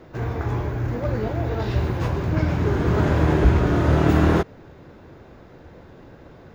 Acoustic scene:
street